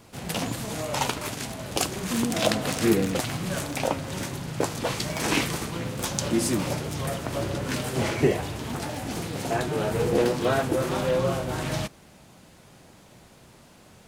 crowd ext light students on covered concrete path of university campus could be courtyard boomy voices echo scratchy steps kinda too close for ambience Mbale, Uganda, Africa 2016
Africa, campus, courtyard, crowd, ext, light, students, Uganda